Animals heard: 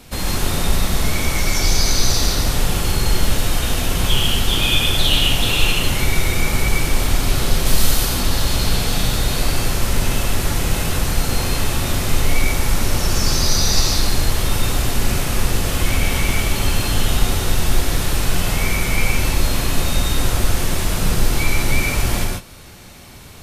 Black-capped Chickadee, Black-throated Blue Warbler, Chestnut-sided Warbler, Ovenbird, Red-breasted Nuthatch, Scarlet Tanager, Tufted Titmouse